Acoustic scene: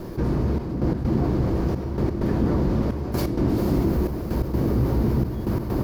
subway